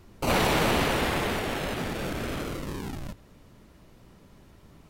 SFX Explosion 09
retro video-game 8-bit explosion
8-bit, explosion, retro, video-game